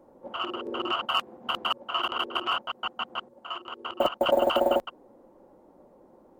betaeight
Shufflings of static with throaty mid-lo bass purr